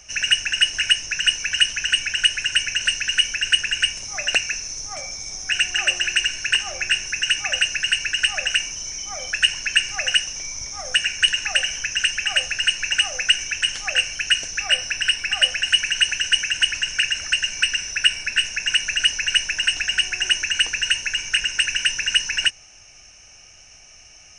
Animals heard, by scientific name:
Leptodactylus podicipinus, Physalaemus cuvieri